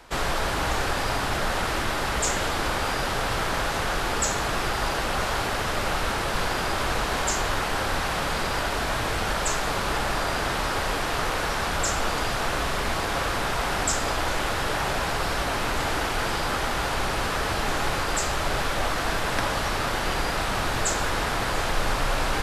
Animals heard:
Yellow Warbler